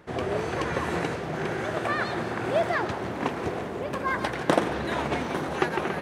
Right next to the MACBA museum in barcelona
there is a square frequented by skateboarders. This was recorded by
putting the microphone on the floor direction skaters. You can hear
nice stereo effects as the skateboard rolls past. There was some whind, so some nasty sideeffects.